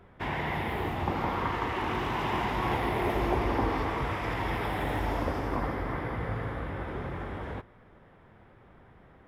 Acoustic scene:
street